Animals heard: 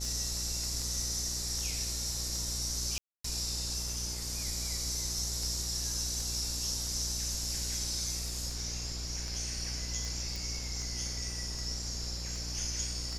Black-faced Antthrush, Buff-breasted Wren, Olivaceous Woodcreeper, unidentified bird